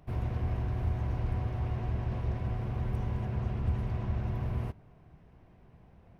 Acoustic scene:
car